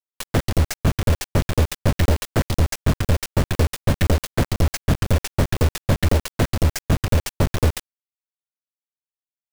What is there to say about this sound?
Drum Loop 3 - 119 Bpm
119, loop, drum, 3, bpm